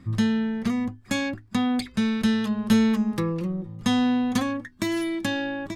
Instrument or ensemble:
acoustic guitar